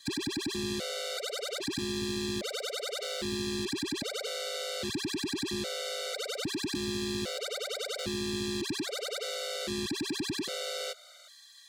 Cartoon-like siren recreated on a Roland System100 vintage modular synth